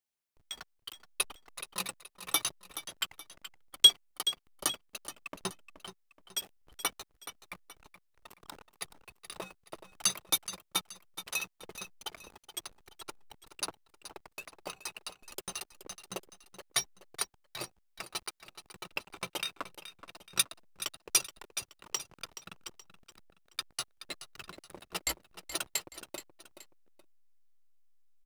glass rattle
This sound was recorded as foley to replace sound of taking christmas decorations from box. There is bunch of glasses (and wineglass) in a carton which were shuffled gentle.
Recorded with NADY TCM-1050 mic plugged in Mbox Mini